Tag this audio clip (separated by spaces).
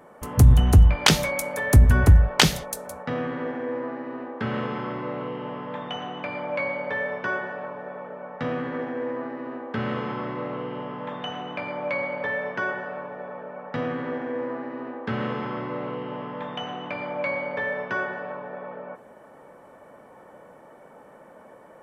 90 backround bass beat bpm drum free loop loops music percs piano podcast